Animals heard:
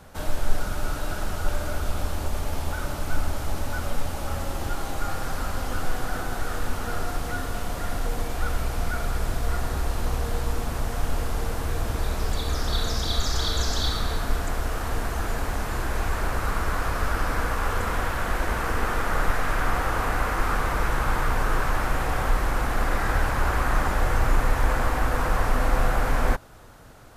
American Crow, Ovenbird